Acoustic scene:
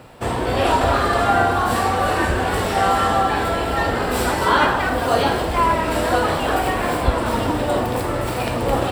crowded indoor